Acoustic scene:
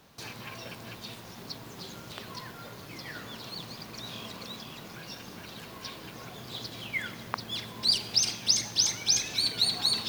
park